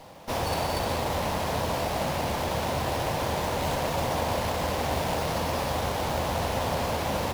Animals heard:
Black-throated Green Warbler, Golden-crowned Kinglet